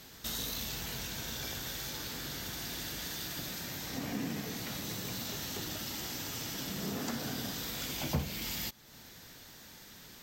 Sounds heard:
cutlery dishes, running water, wardrobe drawer open close